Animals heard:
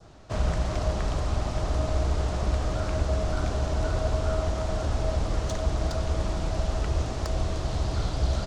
American Crow